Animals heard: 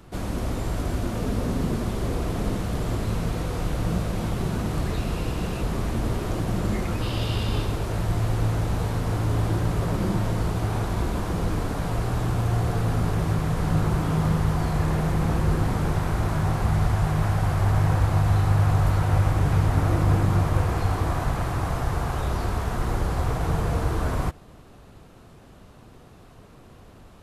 Red-winged Blackbird